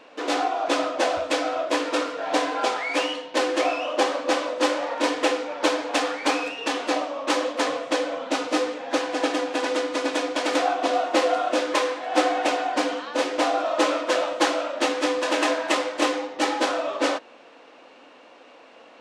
BAtucada
Radio Talk - Stadium - Recording - Soccer - Ambience